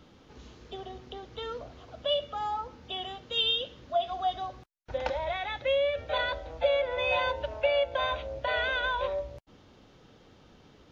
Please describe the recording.
Children's Toy Scatting Audio
Three samples of two different toys with audio of child sounding scatting. You wouldn't think I'd find three instances of this in one day, but I did, and all of it is pretty good for weird sampling.
children, gibberish, groove, jazz, kid, low-quality, sample, scat, sing, toy, vocal, voice